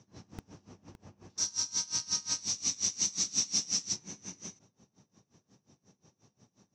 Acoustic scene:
bus